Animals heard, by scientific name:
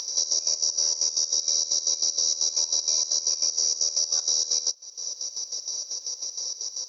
Physalaemus cuvieri